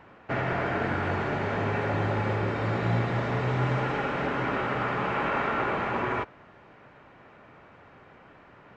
dark eerie ambient using traffic 2
dark, eerie, ambient, traffic